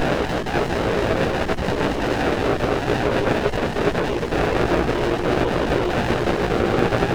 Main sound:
helicopter